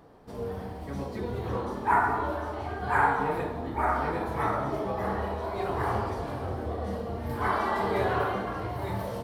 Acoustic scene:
crowded indoor